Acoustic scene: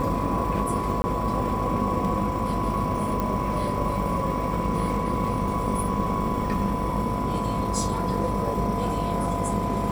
subway